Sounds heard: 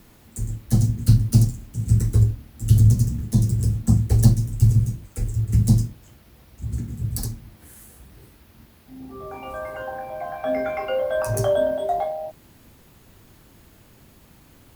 keyboard typing, phone ringing